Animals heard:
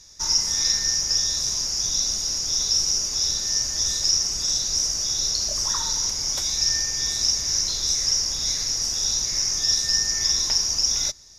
Gray Antbird, Hauxwell's Thrush, Purple-throated Fruitcrow, Russet-backed Oropendola, Screaming Piha, White-throated Woodpecker